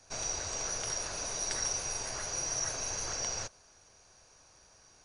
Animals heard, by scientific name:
Leptodactylus notoaktites